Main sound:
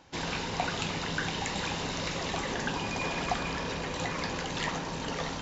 pump